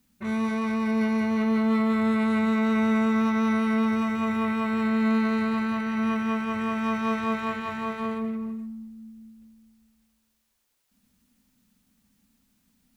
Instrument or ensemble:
cello